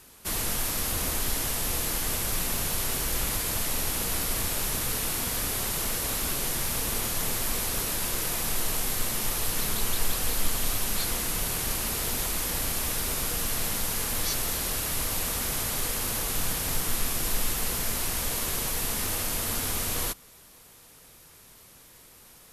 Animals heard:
Hawaii Amakihi